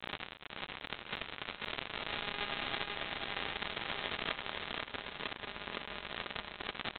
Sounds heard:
screech